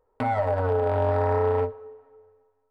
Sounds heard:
musical instrument, music